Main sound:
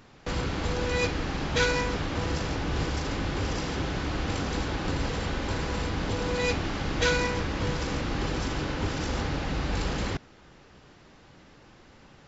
slide rail